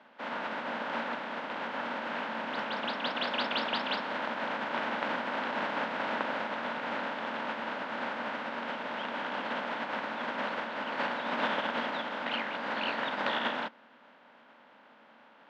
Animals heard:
Erckel's Francolin, Eurasian Skylark, Hawaii Amakihi